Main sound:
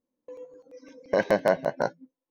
laughter